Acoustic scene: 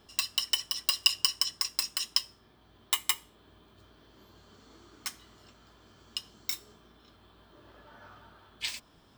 kitchen